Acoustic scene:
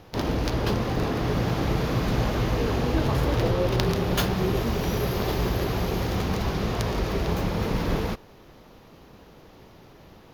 bus